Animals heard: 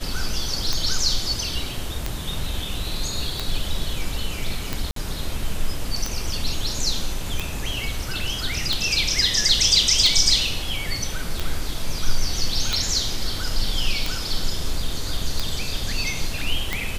American Crow, Black-throated Blue Warbler, Chestnut-sided Warbler, Ovenbird, Rose-breasted Grosbeak, Veery